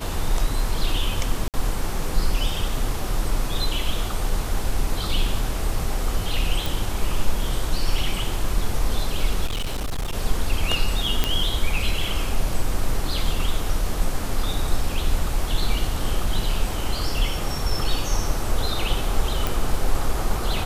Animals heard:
Black-throated Green Warbler, Eastern Wood pewee, Red-eyed Vireo, Scarlet Tanager